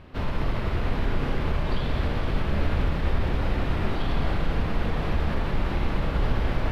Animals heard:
Yellow-bellied Flycatcher